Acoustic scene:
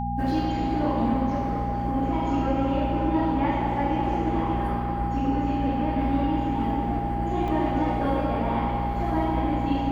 subway station